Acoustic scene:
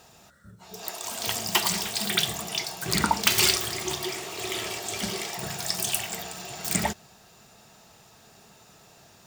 restroom